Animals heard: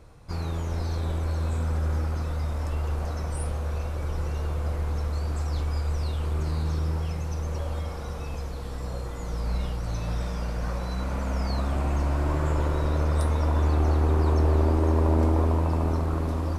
Rufous-collared Sparrow, Yellow-backed Oriole